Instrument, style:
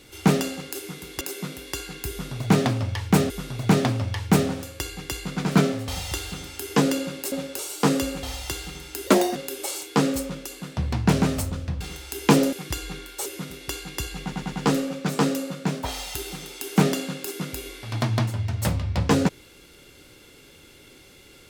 drum kit, afrocuban